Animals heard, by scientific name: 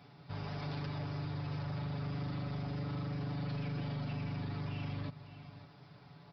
Neotibicen pruinosus